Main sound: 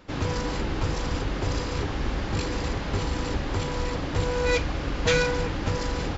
slide rail